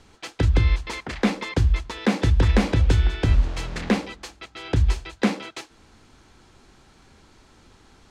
Organ type HipHop beat
Short hip hop track with some orchestral elements
beat, drums, groovy, hip-hop, loop, music, oldschool, orchestral, piano, rubbish